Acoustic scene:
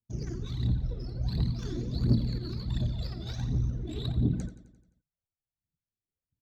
park